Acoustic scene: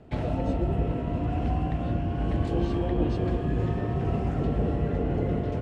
subway